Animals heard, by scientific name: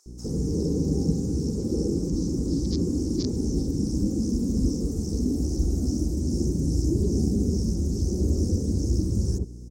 Chorthippus mollis